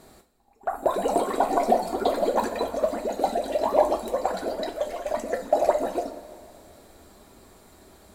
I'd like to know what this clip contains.
Bubble Long Sequence
Heavy bubble sequence deep in water with air can
Air, Bubbles, Long